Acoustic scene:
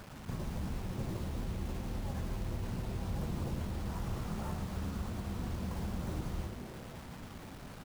bus